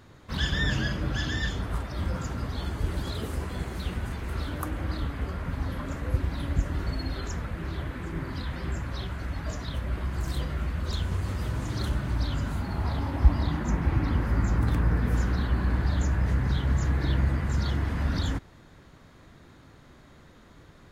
Black Francolin Larnaca
The call of a black francolin is a sound I wanted to record for many years, and yesterday I was lucky to find one in a near enough range.
I was sitting at a restaurant, and I heard one calling in the near by trees.
Also some other birds can be heard domestic and wild, some wind sound, a bit of traffic and maybe some voices in the distance.
Recorded with an iphone xs and the application just press record.
birds, black-francolin